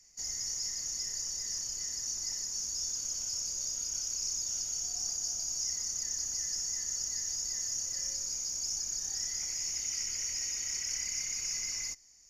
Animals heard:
Buff-breasted Wren, Goeldi's Antbird, Gray-fronted Dove, Great Antshrike, Plumbeous Antbird, Plumbeous Pigeon, Rufous-fronted Antthrush